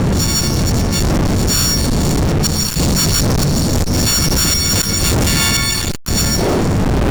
The sound was created by squeezing a tiny rubber bat.